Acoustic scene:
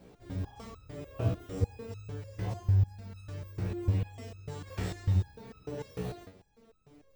cafe